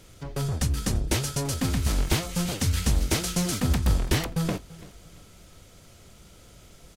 Thank you, enjoy